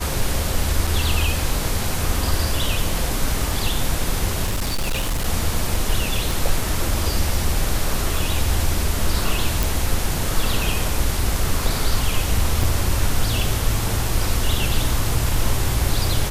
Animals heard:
Red-eyed Vireo